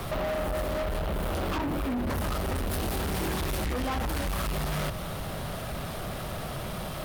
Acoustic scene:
elevator